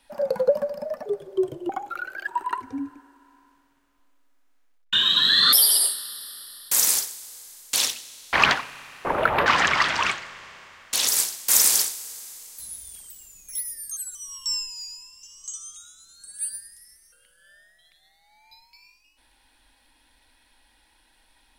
A mini-collection of noises that can be extracted for single dramatic uses, likely in a horror production.